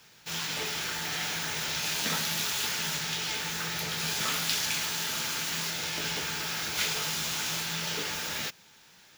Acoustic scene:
restroom